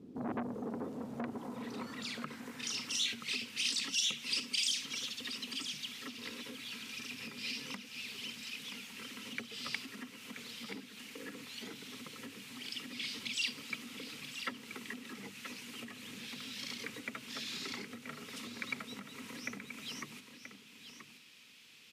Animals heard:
Ring-necked Dove, White-browed Sparrow-Weaver